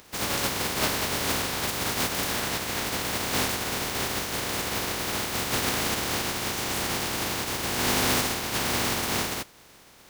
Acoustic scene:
subway